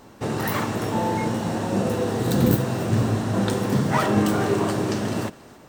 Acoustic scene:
cafe